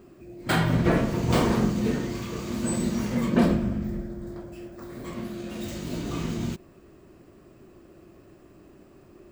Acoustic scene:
elevator